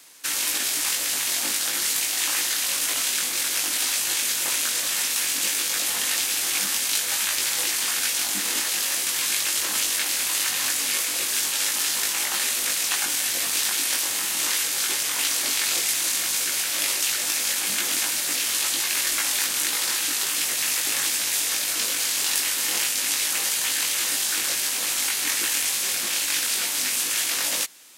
Recording of the flow of water in a waterfall.
Lastly, if you appreciate my work and want to support me, you can do it here:
Buy Me A Coffee
ambiance, ambience, ambient, bird, birds, birdsong, brook, creek, europe, field-recording, flow, flowing, forest, melt-water, mountain, nature, relaxing, river, sardinia, spring, stream, trickle, water, waterfall, wild, woods